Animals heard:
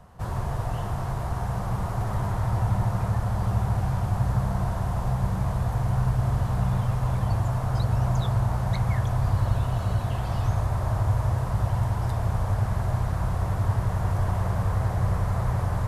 Gray Catbird